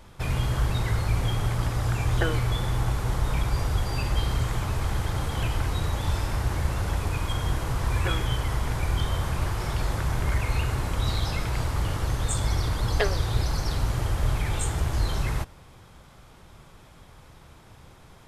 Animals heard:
Common Yellowthroat, Gray Catbird, Song Sparrow